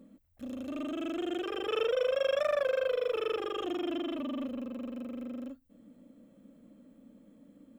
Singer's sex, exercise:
female, scales